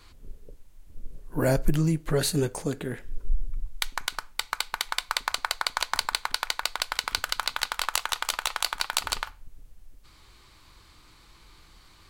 Recorded with a condenser mic, rapidly pressing a condenser mic.